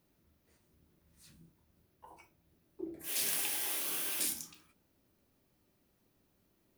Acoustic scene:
restroom